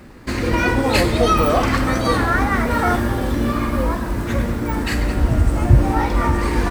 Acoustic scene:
park